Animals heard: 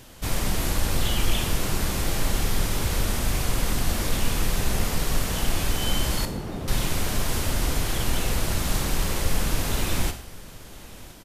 Hermit Thrush, Red-eyed Vireo